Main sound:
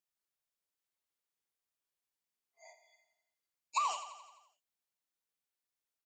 sneeze